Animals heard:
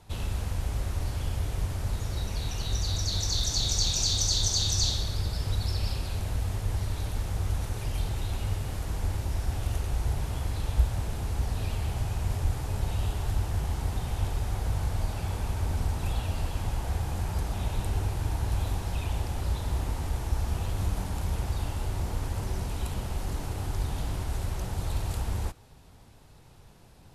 Common Yellowthroat, Ovenbird, Red-eyed Vireo